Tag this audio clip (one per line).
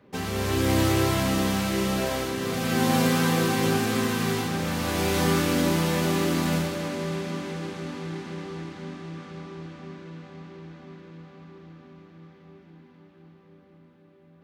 atmospheres
chords